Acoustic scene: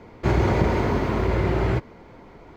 street